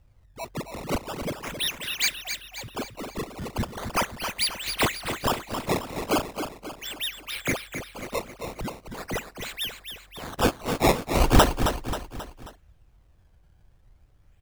rubber ducky squeeze
Rubber ducky being squeezed.
Recorded with H5 Zoom with NTG-3 mic.
Please note: No rubber duckies were harmed in the making of the audio.
ducky, rubber, squeak, squeaker, squeeze, squeezing